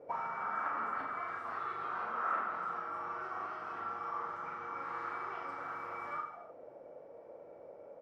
London Underground Ambiance
On-train ambience
announcement, field-recording, london, london-underground, metro, subway, train, tube, underground